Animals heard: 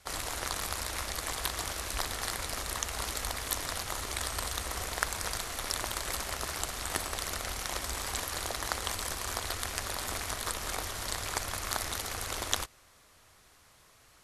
unidentified bird